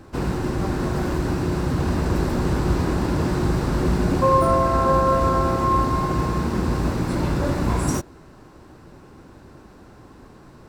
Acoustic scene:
subway